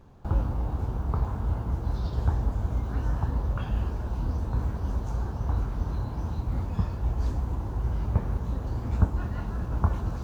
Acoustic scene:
park